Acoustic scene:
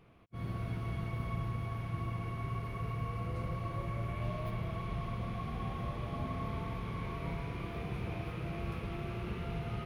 subway